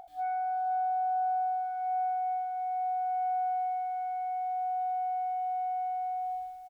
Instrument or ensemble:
clarinet in bb